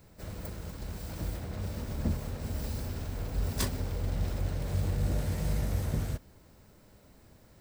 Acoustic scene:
car